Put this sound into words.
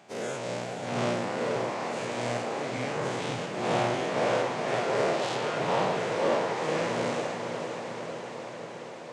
Radio-Interception-3A1
Intercepted Radio Transmissions.
Sound Effects created for use in a Project with The Anthropophobia Project.
Sounds of intercepted transmission, radio reception.
"Money can Destroy everything it Touches" - George Zong